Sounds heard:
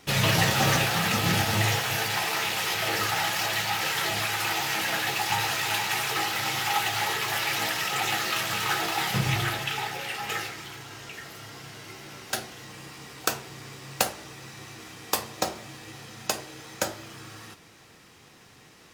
light switch, toilet flushing